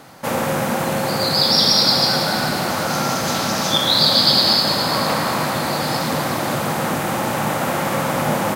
Birds and ambiance
Forest near a town. The bird sounds from the forst combine with the ambiance of the town.